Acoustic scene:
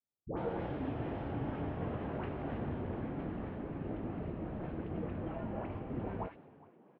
subway station